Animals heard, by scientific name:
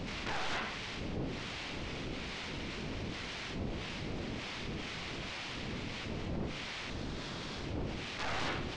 Poecilimon affinis